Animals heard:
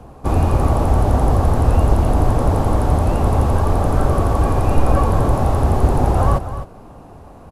Canada Goose